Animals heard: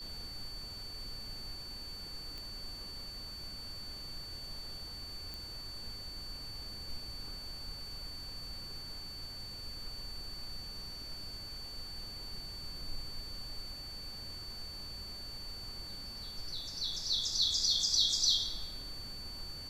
Black-throated Green Warbler, Ovenbird